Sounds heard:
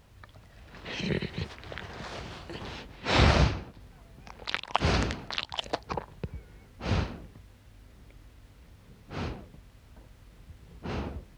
dog, domestic animals and pets, animal